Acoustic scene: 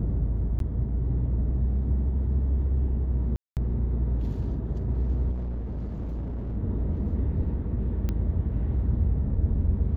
car